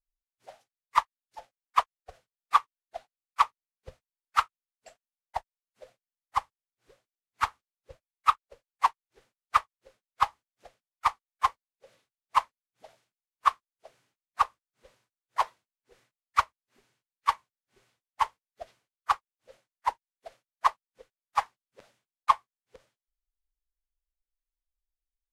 Quick Whoosh 1
Sounds like somebody is ready to fight with their mighty combat fists!
(Recorded on Zoom H1. Mixed in Cakewalk by Bandlab)